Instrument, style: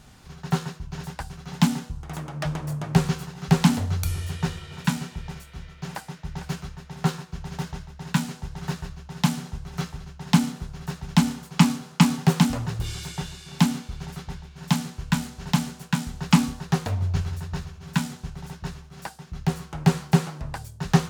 drum kit, latin